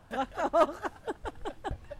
people laughing outdoors 003
laughing outdoors women
funny, people, voice, field-recording, laughter, women, woman, female, laughing, jolly, laugh, outdoors, giggle